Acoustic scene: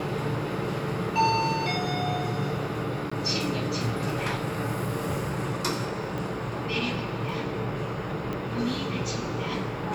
elevator